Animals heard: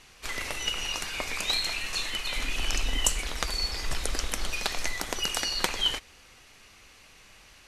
Iiwi, Red-billed Leiothrix